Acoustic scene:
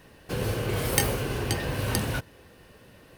restaurant